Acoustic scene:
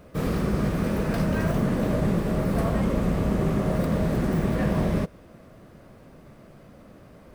subway